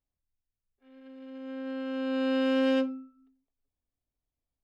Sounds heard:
bowed string instrument, musical instrument, music